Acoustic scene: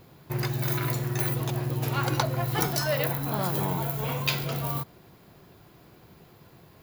restaurant